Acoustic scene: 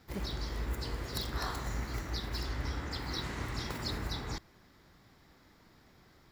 park